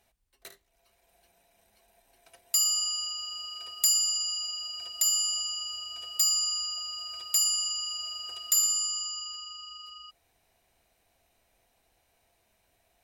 A regency clock (made by R Restall, Croydon) chimes 6 times. High pitched.